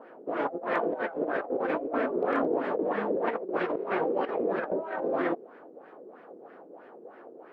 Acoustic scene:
crowded indoor